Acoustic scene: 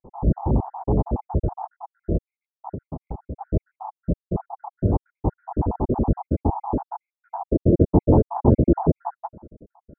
residential area